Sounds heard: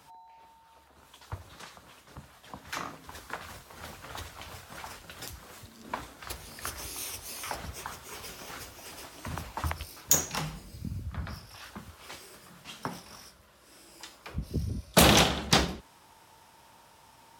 bell ringing, door open close, footsteps